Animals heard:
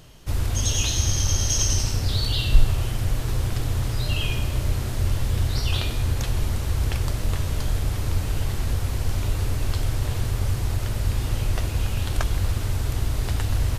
Downy Woodpecker, Red-eyed Vireo